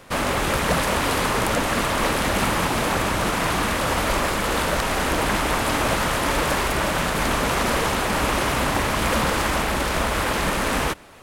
2nd of 3 records made more or less in the middle of the Maira river in Savigliano (CN) - Italy with more traffic noise in the background.